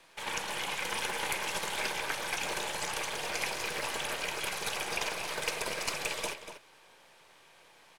Recorded with a Zoom H4N in a Small House. An Interior Recording of a Sink Bowl being filled and emptied. Stereo Recording